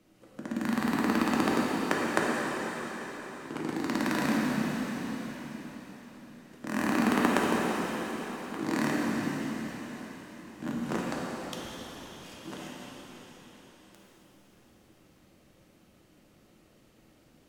A creaky bed.
bed, creak, door, wood